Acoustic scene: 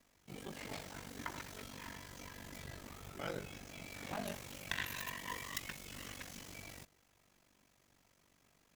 restaurant